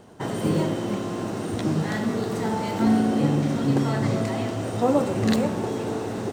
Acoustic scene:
cafe